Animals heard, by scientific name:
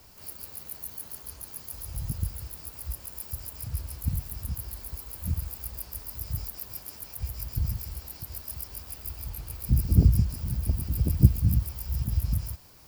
Decticus verrucivorus